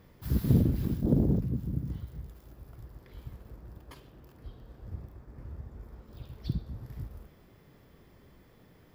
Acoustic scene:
residential area